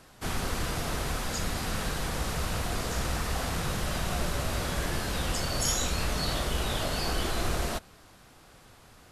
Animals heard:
Orange-billed Nightingale-Thrush, Rufous-capped Warbler